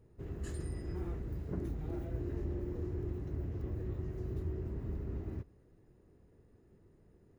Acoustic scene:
bus